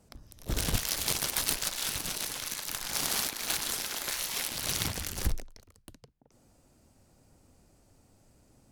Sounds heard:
crackle